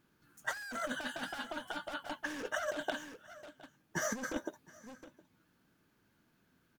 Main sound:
laughter